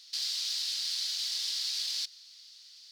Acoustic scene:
subway station